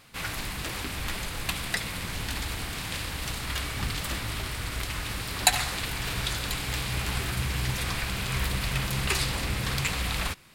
PARIS Hailstorm 2014-06-09@1am
Binaural recording of a Hailstorm recorded from my appartment in the 20th district of Paris (FR) (9th of June 2014, 1am)
OKM with Nagra Ares II.
HENCE LISTEN WITH HEADPHONES!
ambient, paris, thunder, Hail, nature, storm, rain, weather, Hailstorm, ambiance, lightning, thunder-storm, binaural, field-recording, HRTF, thunderstorm, city, OKM